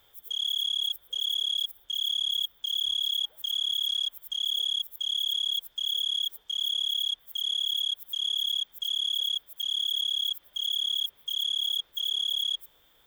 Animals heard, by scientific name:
Oecanthus pellucens